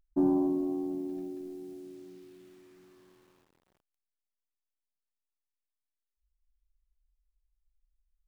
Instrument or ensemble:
timpani